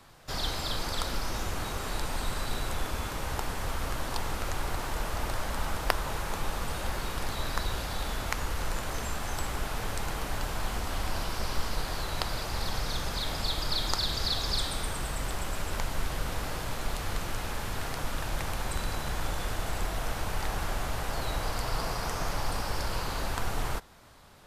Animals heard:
Black-capped Chickadee, Black-throated Blue Warbler, Blackburnian Warbler, Eastern Chipmunk, Ovenbird, Pine Warbler